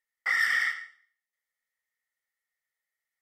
some screech sound.
glitch, piercing, lo-fi, electronic, noise, harsh, screeching